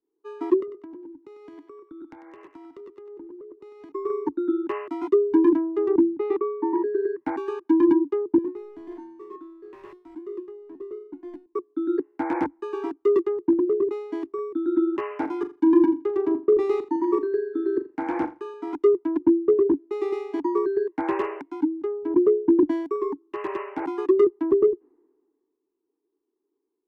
membrane Foundtain 2
acoustic, vst, analog